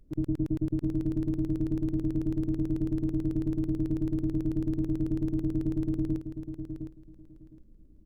Video game medium text blip.